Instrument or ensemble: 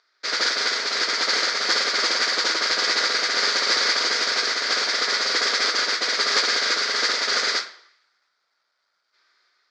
snare drum